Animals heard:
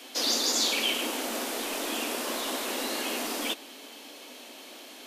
Chestnut-sided Warbler, Red-eyed Vireo